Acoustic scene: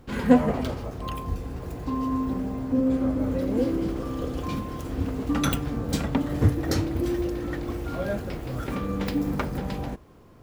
restaurant